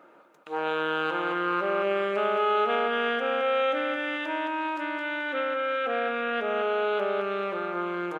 Sax Alto - D# Major
Part of the Good-sounds dataset of monophonic instrumental sounds.
instrument::sax_alto
note::D#
good-sounds-id::6823
mode::major